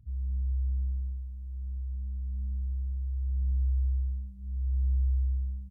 Low analog tones , three durations , blip and drone